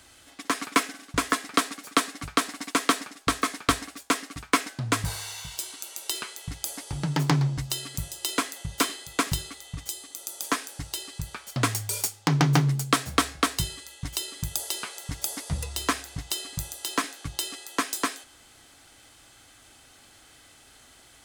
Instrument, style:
drum kit, latin